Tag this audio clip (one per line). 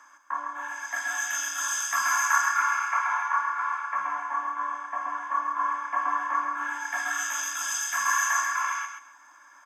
drums-beat
drums
fx
drums-loop
texture
psychedelic
vcoder
ambient